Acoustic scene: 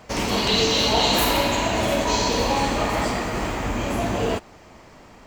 subway station